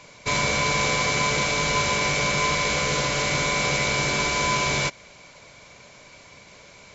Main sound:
pump